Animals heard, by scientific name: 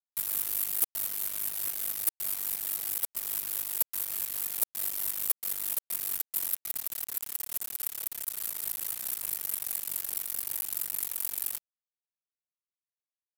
Polysarcus denticauda